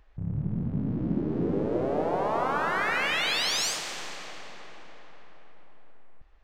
A request from "zeezack" for a teleportation sound. This is an element of the final version (fx379) - a telephone buzzing noise I created with an fm synth - pitched up at two different frequencies, pitched down at another - remixed and with reverb added.
synth, tones, soundeffect, sci-fi